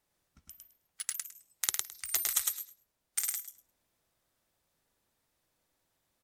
Coins - Money 04
Pop some tissue and a woolly hat in a bowl, pop that in the sound booth next to the mic and let your coins drop. Then edit that baby - cut out the gaps that are too far apart until the impacts of the coins land at the time you want.
coin, Coins, drop, hit, Money, pop